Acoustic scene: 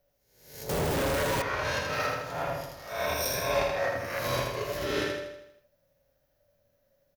kitchen